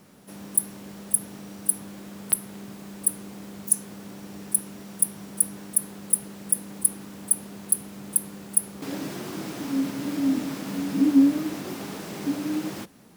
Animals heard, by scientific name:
Decticus albifrons